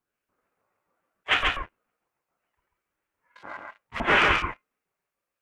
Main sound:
sneeze